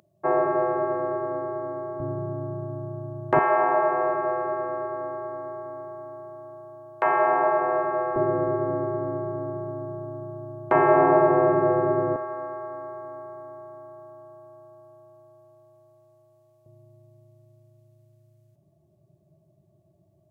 made with vst instruments
metallic, clang, ding, ting, clock, church, ringing, hit, church-bell